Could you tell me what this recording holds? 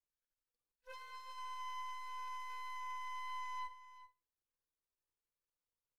Flute - B5 - bad-attack
Part of the Good-sounds dataset of monophonic instrumental sounds.
instrument::flute
note::B
octave::5
midi note::71
good-sounds-id::3082
Intentionally played as an example of bad-attack
B5, flute, good-sounds, multisample, neumann-U87, single-note